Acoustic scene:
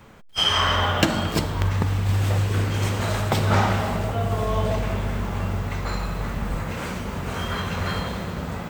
elevator